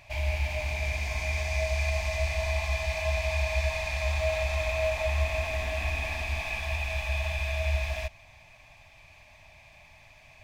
This was created with Paul's Extreme Sound Stretch program, my voice, and Audacity. I whispered a couple of times into the microphone and slowed it down a good bit in Paul's Stretch program. I think the result is pretty creepy!
Edit -- 8/23/10 -- Whoa, did NOT know that the file size was so big. Sorry about the huge file size, I'll try not to have them that big in my future sounds.